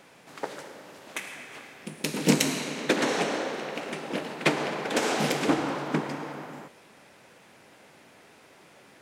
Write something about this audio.
20150712 underground.parking
Steps approaching a car in an almost empty underground parking, a door is open, then closed. Shure WL183 into Fel preamp, PCM M10 recorder
automobile, driving, echo, field-recording, parking, steps, underground, walking